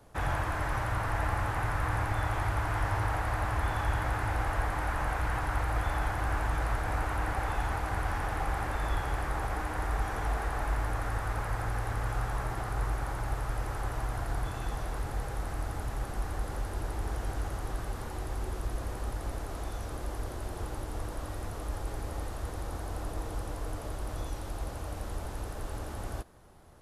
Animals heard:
Blue Jay